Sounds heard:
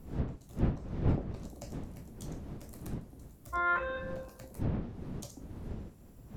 keyboard typing, phone ringing